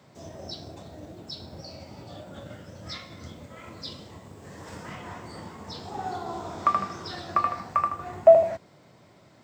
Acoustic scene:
residential area